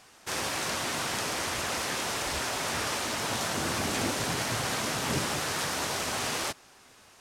Heavy Rain,
recorded with a AKG C1000S
lightning, wind, strike, storm, thunderstorm, ambience, rainstorm, heavy, field-recording, drip, thunder-storm, weather, raining, nature, water, ambient, rain, shower, rolling-thunder, thunder